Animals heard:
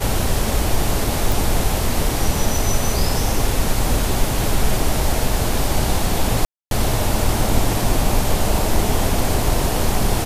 Black-throated Green Warbler